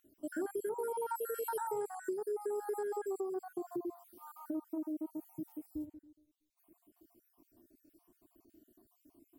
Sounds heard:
female singing, human voice, singing